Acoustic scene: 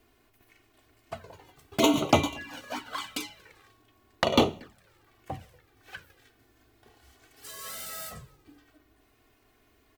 kitchen